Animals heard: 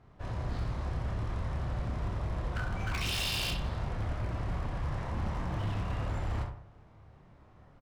Red-winged Blackbird